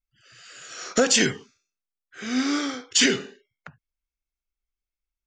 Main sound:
sneeze